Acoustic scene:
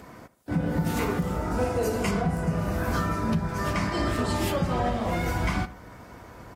cafe